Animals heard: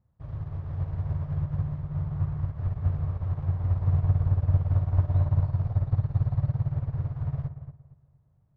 American Goldfinch